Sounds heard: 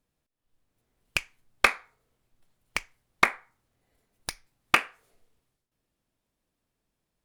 clapping, hands